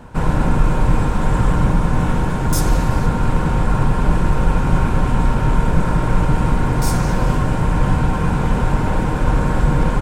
Sawmill Ambience 2
Field recording outside a sawmill building.